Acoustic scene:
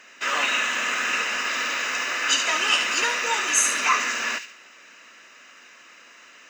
bus